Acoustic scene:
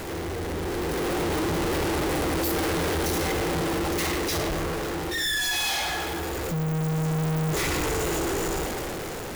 elevator